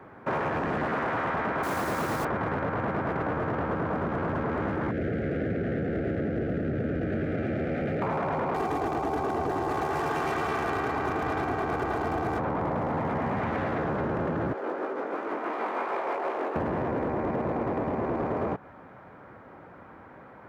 Probably another jamming radio station
interference, electronic, radio, shortwave, ham, jamming, noise